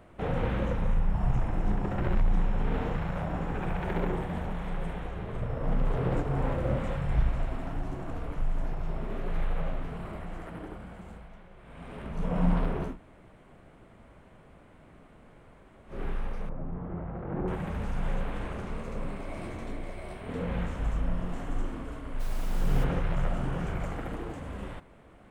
09 - FINAL combo (06, 07, 08)
8th step of sound design in Ableton. It's the three previous samples recorded together
sfx, strange, sound-design, weird, freaky, sounddesign